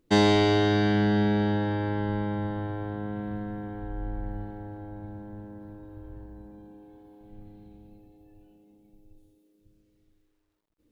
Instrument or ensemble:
harpsichord